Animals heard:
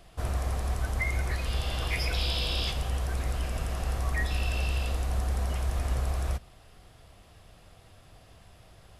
Red-winged Blackbird